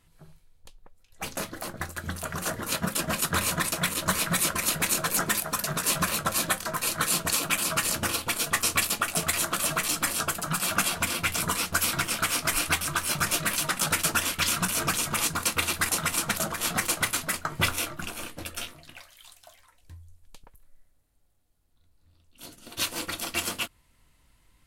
the sound of plunger in a sink with water